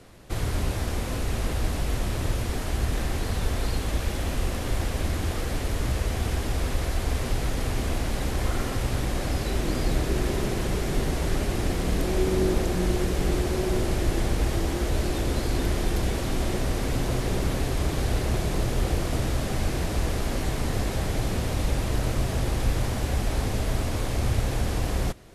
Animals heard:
Red-bellied Woodpecker, Veery